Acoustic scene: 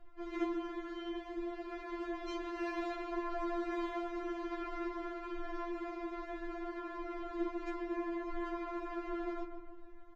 street